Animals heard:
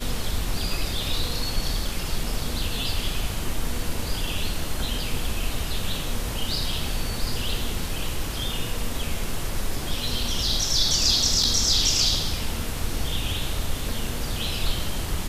Eastern Wood pewee, Ovenbird, Red-eyed Vireo